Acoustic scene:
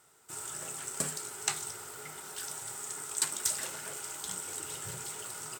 restroom